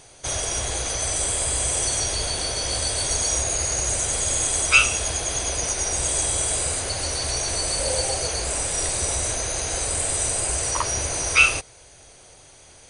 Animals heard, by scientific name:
Boana albomarginata, Phyllomedusa distincta